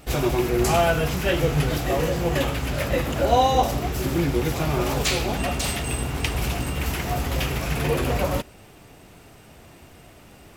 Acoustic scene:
crowded indoor